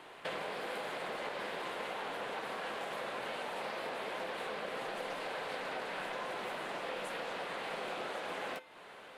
Large crowd from above stereo
A clean raw stereo recording of about a thousand people chatting with each other. No distinct dialogue. Recorded in stereo on an H4n. The microphone was positioned about 20 feet above and to the side of the crowd. Recorded in a big space with huge ceilings--would be suitable for a theatre, auditorium, rally, sports game, etc., but an experienced editor might be able to make this into an outdoor scene as well. There might be minimal handling noise.
ambiance, ambience, auditorium, Crowd, field-recording, hall, indoor, indoors, inside, people, stereo, talking, theatre, voices